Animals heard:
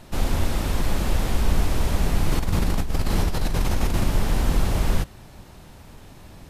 Black-throated Blue Warbler